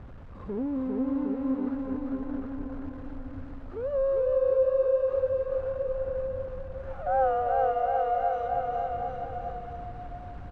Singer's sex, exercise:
female, long tones